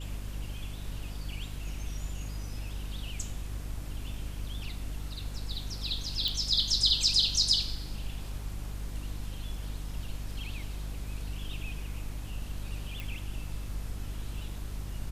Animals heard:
Brown Creeper, Ovenbird, Red-eyed Vireo